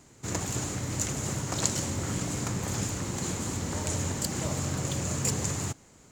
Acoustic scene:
residential area